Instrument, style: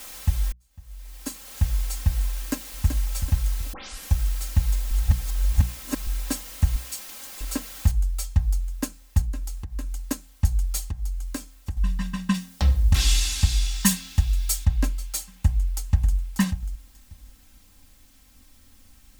drum kit, latin